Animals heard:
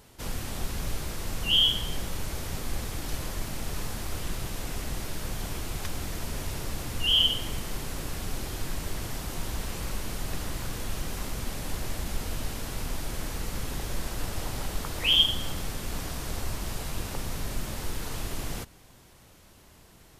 Veery